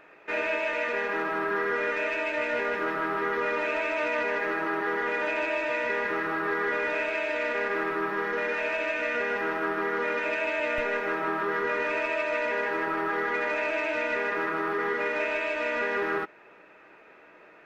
1 of 5 hypnotic drones. About 1 minute long each,quite loopable drones / riffs for all discerning dream sequences, acid trips and nuclear aftermaths.
instrumental, universe, electronic, loops, life, everything, downtempo, ambient, chill, drugs, acid, drone, nothing, synth, experimental